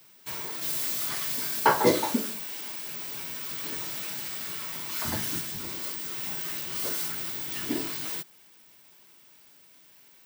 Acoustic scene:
restroom